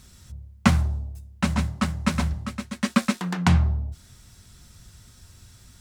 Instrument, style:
drum kit, jazz